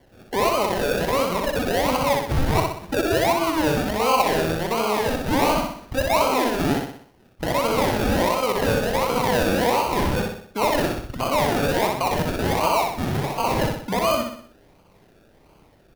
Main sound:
laughter